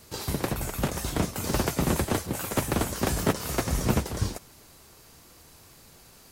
Techno retardo drums shmorfed into gurglingness.
glitch, syth, grains, granular